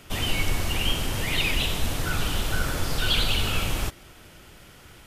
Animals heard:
American Crow, Red-eyed Vireo, Rose-breasted Grosbeak